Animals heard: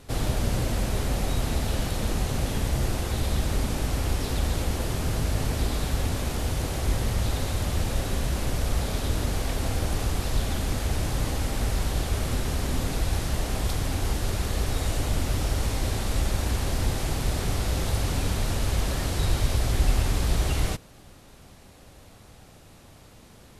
unidentified bird